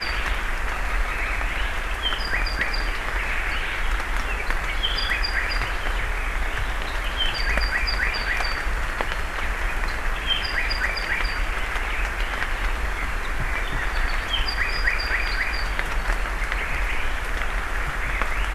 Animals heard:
Apapane, Hawaii Elepaio